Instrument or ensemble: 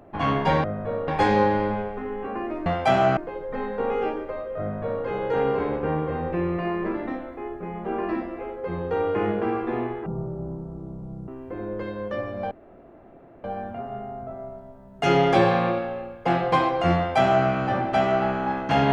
solo piano